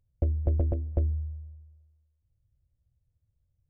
Tribal Drum 1
Tribal Bass Drum Alert
Asset, Percussive, Tropical, Virtual-instrument